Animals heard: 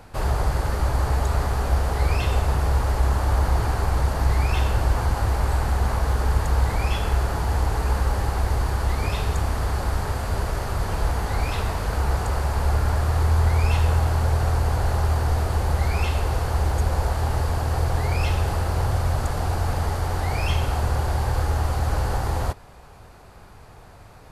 Great Crested Flycatcher